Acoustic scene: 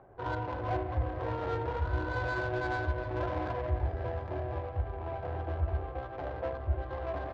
car